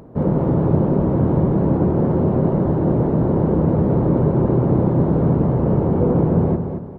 bow navy ambience
ambiance in the bow of a navy ship at the night, traveling at the sea